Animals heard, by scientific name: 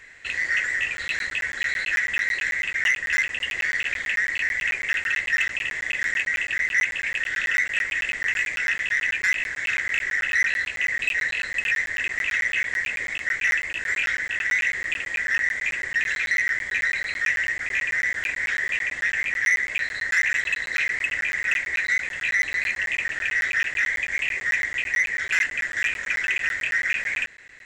Boana bischoffi, Boana faber, Boana leptolineata, Scinax perereca, Sphaenorhynchus surdus